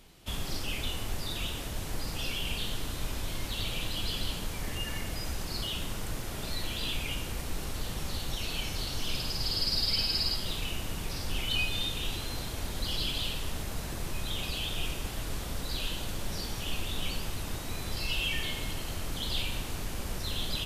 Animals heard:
Eastern Wood pewee, Ovenbird, Pine Warbler, Red-eyed Vireo, Wood Thrush